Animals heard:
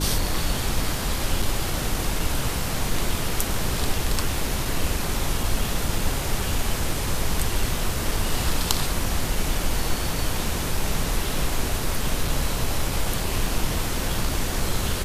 Black-throated Blue Warbler, Black-throated Green Warbler, Red-eyed Vireo